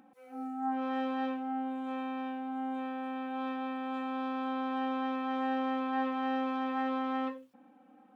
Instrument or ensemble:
baroque tenor recorder